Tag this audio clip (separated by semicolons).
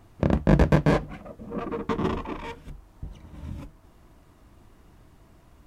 balloon; rubbing